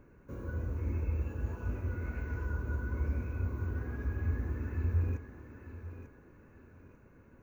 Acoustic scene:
park